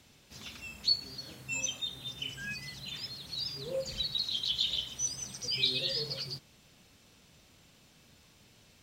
Farmyard Ambience Revisited
This one has added animals. Rode NT4 > FEL battery pre amp > Zoom H2 line in.
birds, bucket, calf, cockerel, countryside, cow, dog, farm, rooster, rural, sheep, sheepdog, stereo, tractor, voices, xy